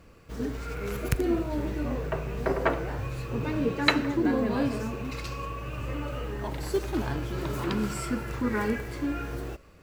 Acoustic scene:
restaurant